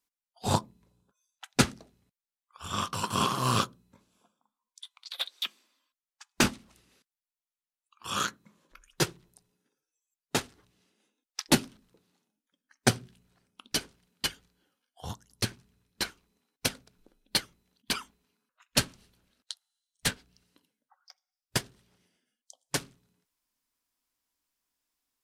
Several spitting noises recorded with the aim of getting a realistic sound and nothing besides spitting. I actually spit (not dry spitting) into a plastic bag. The impact on the plastic bag can be heard, but it isn't too bad. The first half is P-spitting and the second half is T-spitting (shape mouth is held in). A little bit of horking and squishing as well. Recorded with a Shure SM58 in a treated room.
gross, hork, saliva, spit, spitting